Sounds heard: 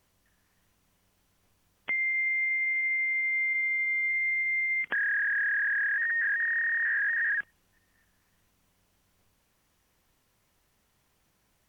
telephone, alarm